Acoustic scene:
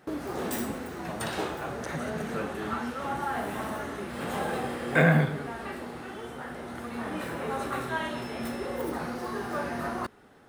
crowded indoor